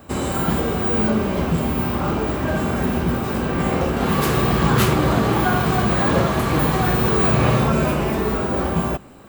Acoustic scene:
cafe